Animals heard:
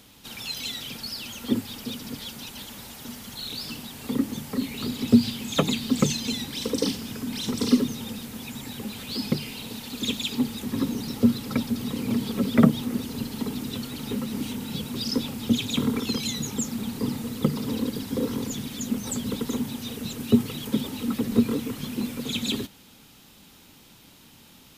Speckled Mousebird, White-browed Sparrow-Weaver, White-headed Buffalo-Weaver